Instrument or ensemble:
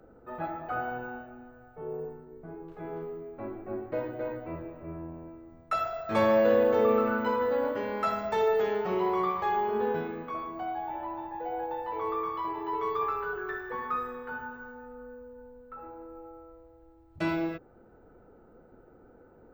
solo piano